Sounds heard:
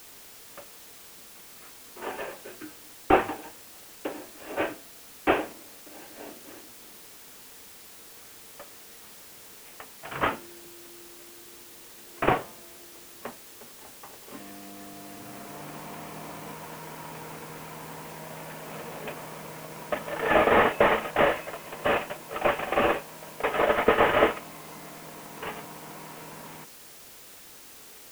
cutlery dishes, microwave